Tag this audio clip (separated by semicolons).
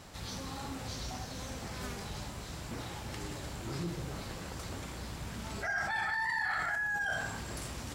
field-recording; birds; ambience; roosters; Philippines; countryside; Oriental-Mindoro; insects; voices; People